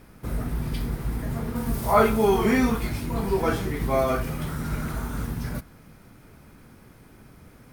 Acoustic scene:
restaurant